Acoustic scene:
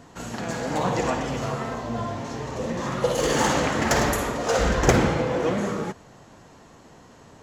cafe